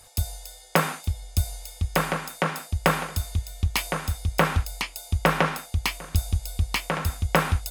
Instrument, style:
drum kit, rock